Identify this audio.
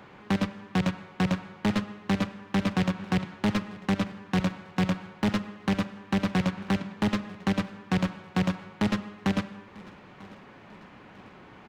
This one is made with Synthmaster. It´s been created by a factory preset in the Bitwig Studio Piano Roll.
synth, techno